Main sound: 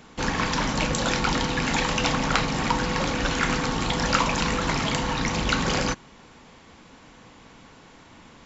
pump